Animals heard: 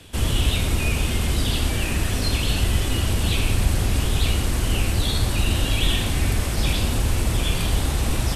Red-eyed Vireo